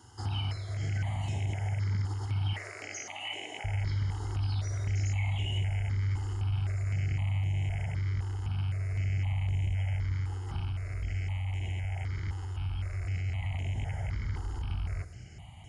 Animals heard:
Gray Catbird